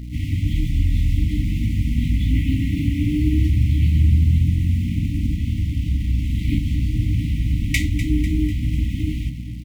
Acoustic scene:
bus